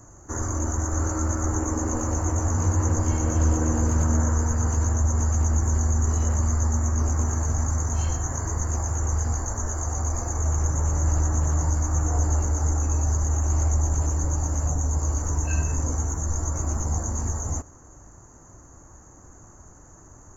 Outside during the day ambience
Used for an outdoor Ambience noice.
general-noise, background-sound, background, ambience, atmosphere, soundscape